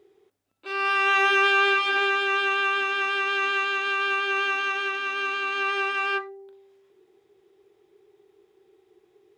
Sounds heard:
bowed string instrument, musical instrument, music